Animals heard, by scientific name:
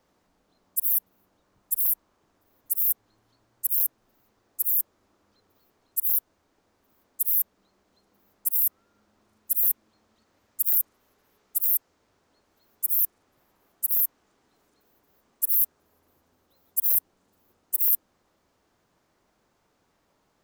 Ephippiger diurnus